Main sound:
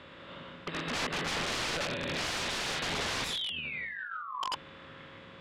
throat clearing